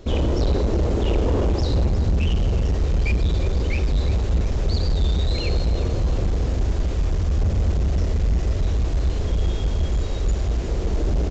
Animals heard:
Gray Catbird, Song Sparrow